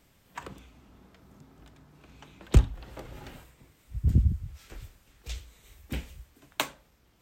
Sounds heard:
footsteps, light switch, window open close